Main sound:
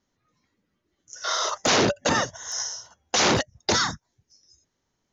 cough